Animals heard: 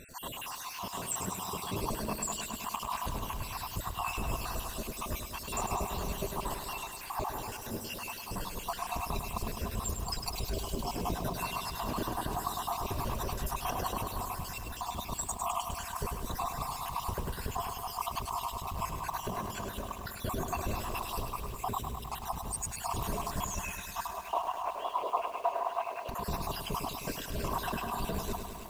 Kikuyu White-eye, White-eyed Slaty-Flycatcher